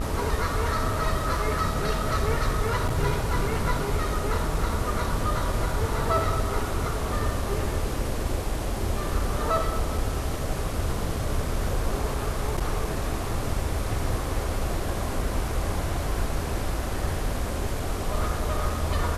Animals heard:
Canada Goose